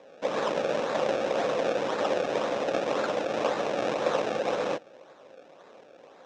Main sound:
pump